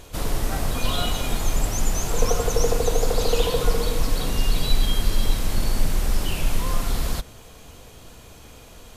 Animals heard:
Black-and-white Warbler, Canada Geese, Hermit Thrush, Ovenbird, Pileated Woodpecker, Red-eyed Vireo